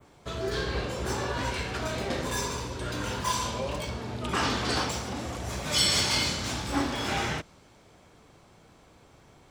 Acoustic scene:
restaurant